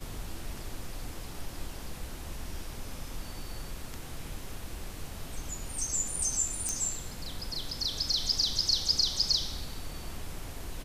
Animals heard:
Black-throated Green Warbler, Blackburnian Warbler, Ovenbird